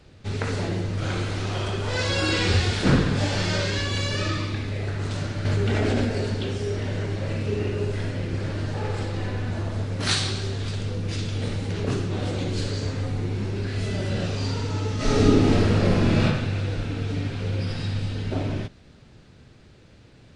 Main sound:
speech